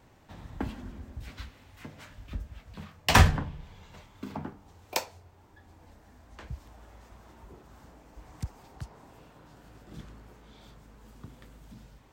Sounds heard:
door open close, footsteps, light switch